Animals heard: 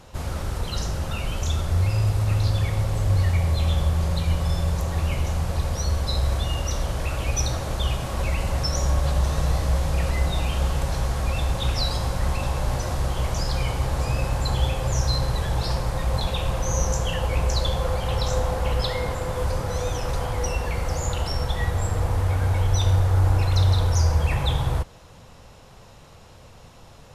Gray Catbird